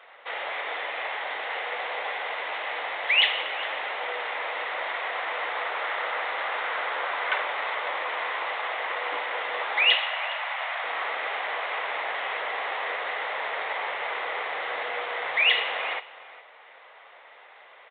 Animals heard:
Great Crested Flycatcher